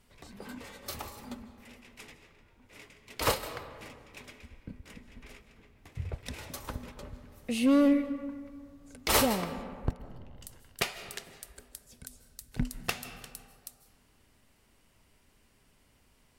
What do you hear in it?
TCR sonicpostcard-yanis,jules
France, Pac, Sonicpostcards